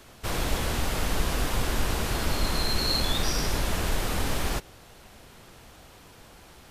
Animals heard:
Black-throated Green Warbler